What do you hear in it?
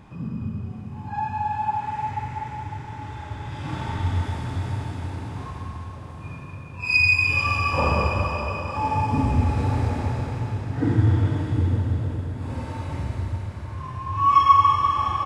Drone Dark Ambient Horror
creaking drawer with reverb FX Chain